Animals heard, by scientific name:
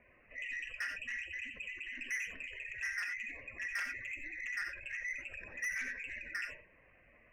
Boana bischoffi, Leptodactylus latrans, Sphaenorhynchus surdus